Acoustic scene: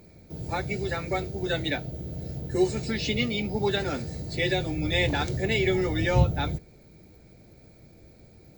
car